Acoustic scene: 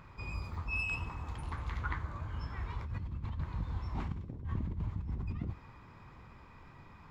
residential area